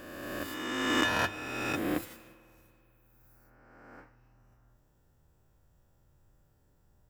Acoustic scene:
kitchen